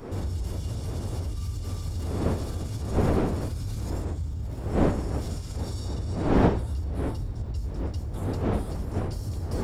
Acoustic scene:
car